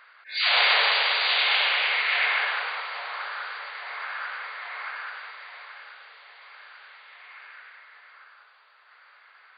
digifishmusic Eastern Whipbird 4X Slower channelshots-rwrk
remix of "Eastern Whipbird 4X Slower" added by digifishmusic.
accelerate, edit, stereo fx, delay, filter, reverb